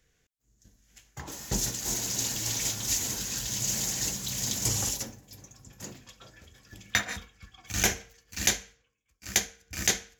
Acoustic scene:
kitchen